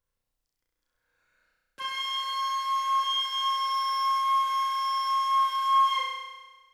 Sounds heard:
wind instrument and woodwind instrument, musical instrument, music